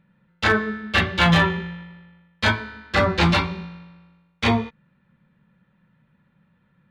Night String
A melodic type sound recorded at 97bpm.
string, synth